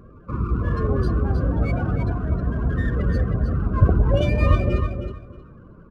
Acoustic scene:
park